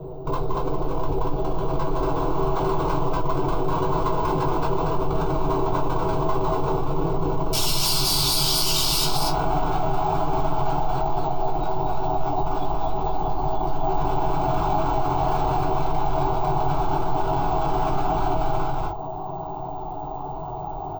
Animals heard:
Indigo Bunting, Red-eyed Vireo